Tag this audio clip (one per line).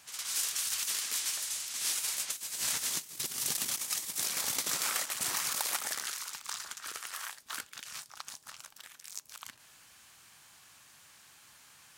aluminium-film
metalic
noise